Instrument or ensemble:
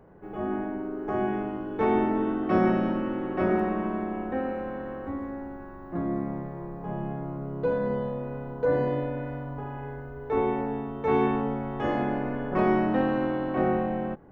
solo piano